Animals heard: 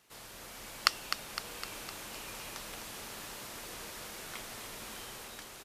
American Robin, Hermit Thrush